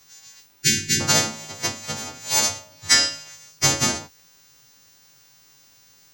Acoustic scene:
kitchen